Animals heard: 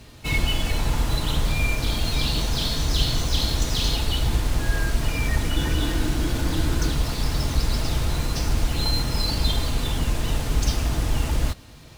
Chestnut-sided Warbler, Hermit Thrush, Ovenbird, Red-eyed Vireo, Winter Wren, Yellow-bellied Sapsucker